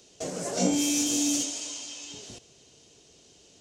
Overload noise sound occurs when error PA and mic operation.